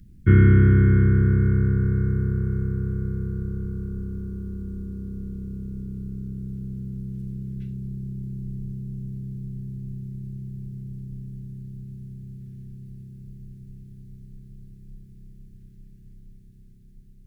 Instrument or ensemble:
grand piano